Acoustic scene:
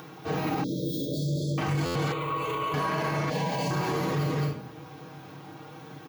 crowded indoor